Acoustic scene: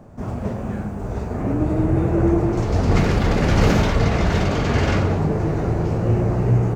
bus